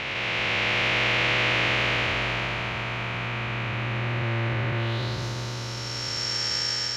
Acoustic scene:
restroom